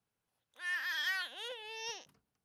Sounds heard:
speech, human voice